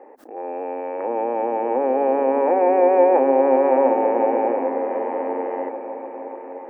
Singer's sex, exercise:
male, arpeggios